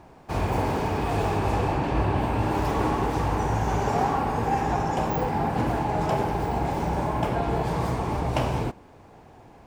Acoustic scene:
subway station